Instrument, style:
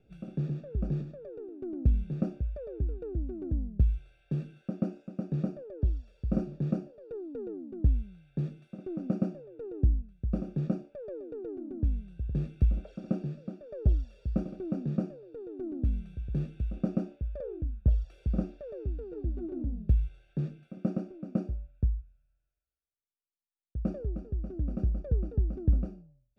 drum kit, rock